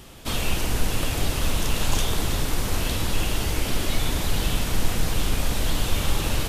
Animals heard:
Red-eyed Vireo